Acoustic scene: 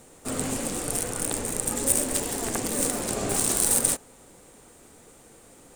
crowded indoor